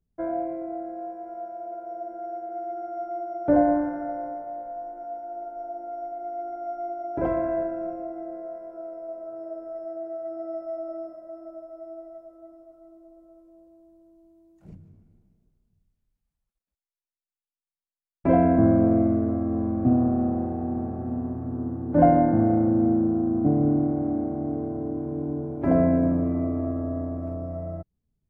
Emotional Original Soundtrack - ROAD
I made this in Fl Studio using piano and strings plugin with an atmospheric feel. Hope you like it :)
ambiance, ambience, ambient, atmosphere, atmospheric, background, beautiful, chill, cinematic, dark, depressing, drama, dramatic, drone, emotional, movie, original, piano, relaxing, sad, soundtrack, strings